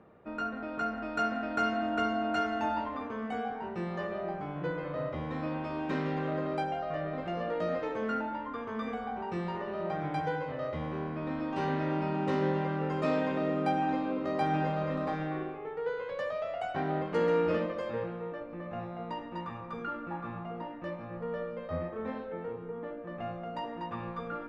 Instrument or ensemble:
solo piano